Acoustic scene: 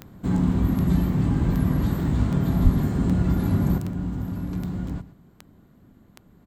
bus